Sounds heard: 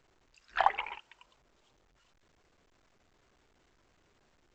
fill (with liquid), liquid